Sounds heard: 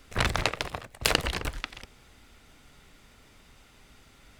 crumpling and crinkling